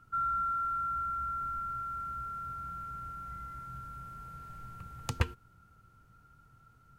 A close recording of an recepcion bell that made the mics of my Zoom H4n get a strange resonance